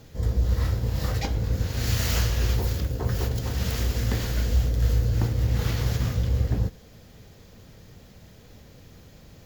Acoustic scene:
elevator